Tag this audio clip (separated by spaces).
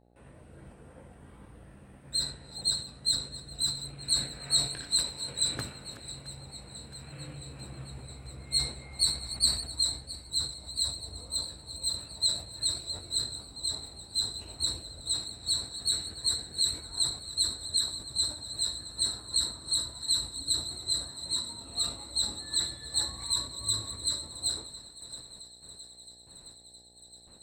Bengaluru chirping squirrel